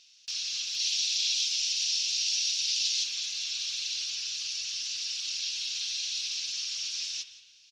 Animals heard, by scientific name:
Henicopsaltria eydouxii